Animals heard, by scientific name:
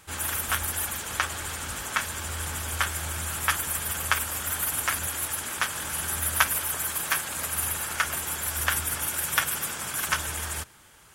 Isophya camptoxypha